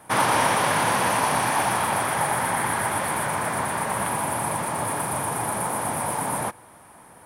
Cricket at the road
Recording of the Prague ambiance in the evening.
Recorded at night in august, on the Prague periphery. Crickets, cars, trams, sirens.
Recroded with Sony stereo mic on HI-MD.
praha, night, evening, city, amb, prague, cricket